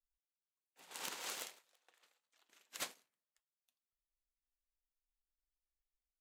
Sound of shoping in litle store. ( crackles....)
Panska, Shoping, Pansk, CZ, Czech